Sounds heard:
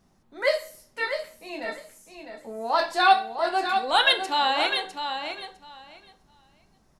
female speech and woman speaking, yell, speech, human voice, shout